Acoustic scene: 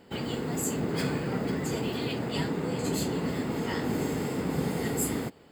subway